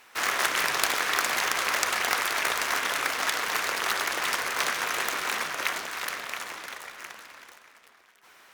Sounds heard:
applause, human group actions